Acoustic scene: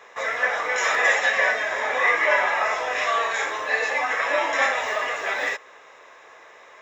crowded indoor